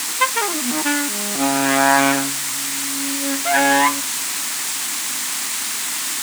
An atonal lick on the alto sax, ending with a low overblown tone.